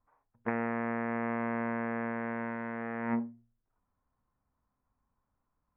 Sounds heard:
wind instrument and woodwind instrument, musical instrument, music